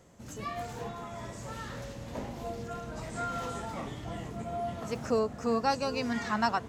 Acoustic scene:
crowded indoor